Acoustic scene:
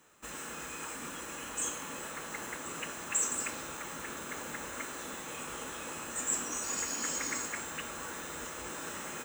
park